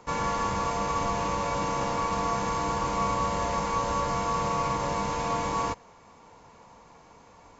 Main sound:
pump